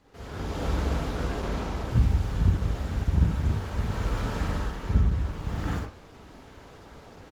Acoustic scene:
street